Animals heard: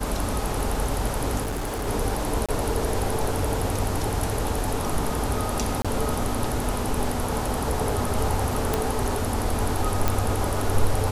Canada Goose